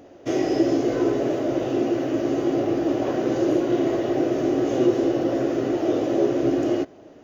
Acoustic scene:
subway station